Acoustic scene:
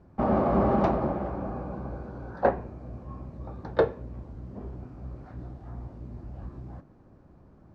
kitchen